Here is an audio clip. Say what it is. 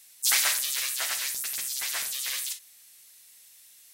My 1st contribution here :)
Hope you find it useful. Made in NI Massive as an experiment.